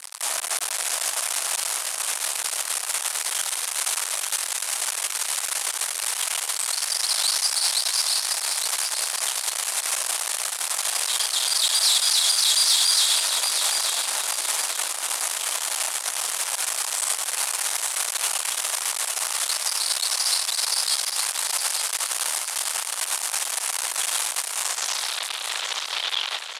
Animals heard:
Blue-headed Vireo, Common Yellowthroat, Ovenbird